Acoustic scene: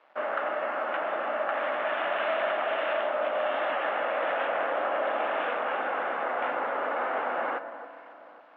subway station